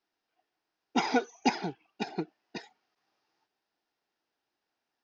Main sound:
cough